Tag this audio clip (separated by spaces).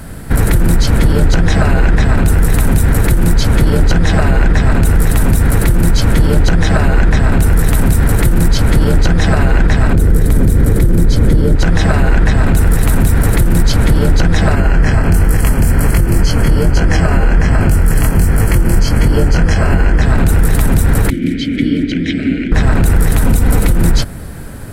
drums rattle chants loop